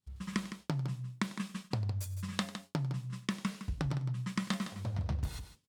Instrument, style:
drum kit, rock